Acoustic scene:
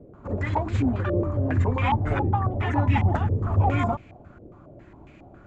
car